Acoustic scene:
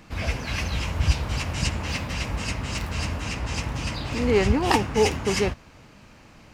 park